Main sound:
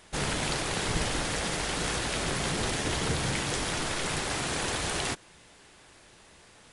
rain